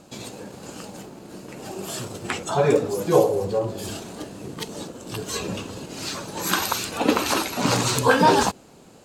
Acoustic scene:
elevator